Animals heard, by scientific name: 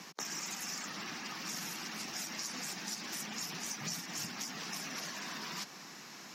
Chorthippus brunneus